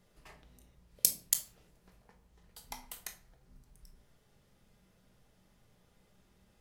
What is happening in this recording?
Here are the sounds recorded from various objects.
clothespin, france, lapoterie, rennes, theictyrings